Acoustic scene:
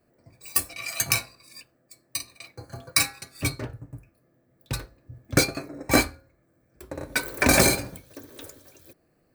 kitchen